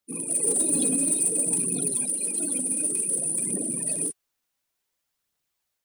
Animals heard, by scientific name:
Tettigonia viridissima